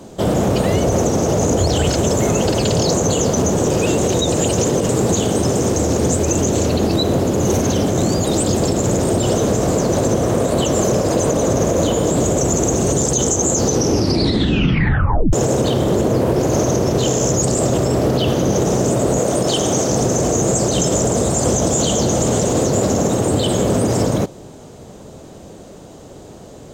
20180313.forest.ambiance
forest ambiance, many birds calling, some insects and wind on trees. Audiotechnica BP4025 into SD MixPre-3
ambiance, wind, field-recording, trees, birds, nature, forest, south-spain